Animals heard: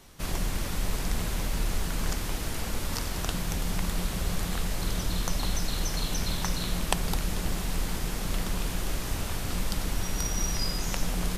Black-throated Green Warbler, Ovenbird